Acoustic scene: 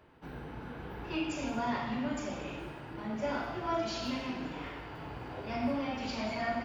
subway station